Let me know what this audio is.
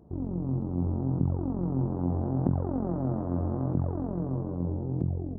An effected trumpet pitched down